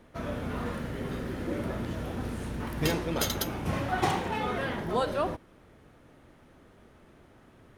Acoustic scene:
crowded indoor